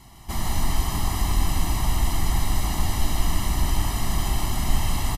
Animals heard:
Red-breasted Nuthatch